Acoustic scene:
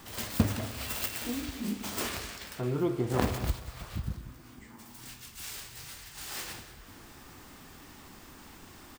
elevator